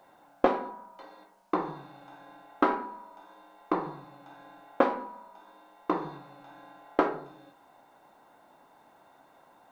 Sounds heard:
snare drum, drum, percussion, musical instrument, music